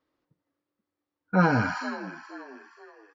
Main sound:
sigh